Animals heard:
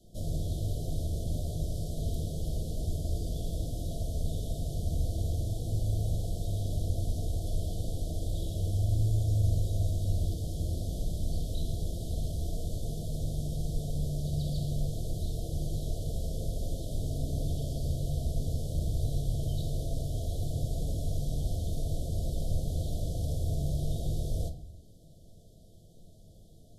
Red-eyed Vireo